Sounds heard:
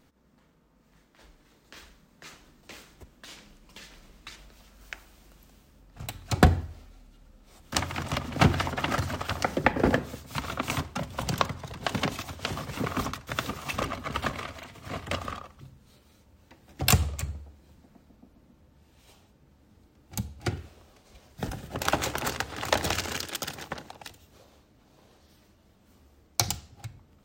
footsteps, wardrobe drawer open close